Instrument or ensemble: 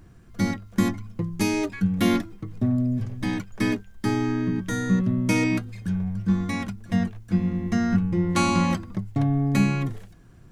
acoustic guitar